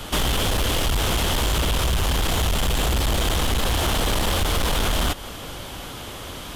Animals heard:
Golden-crowned Kinglet